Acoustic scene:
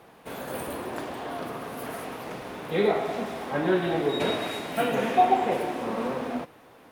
subway station